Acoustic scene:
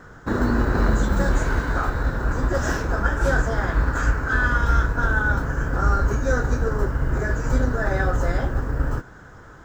bus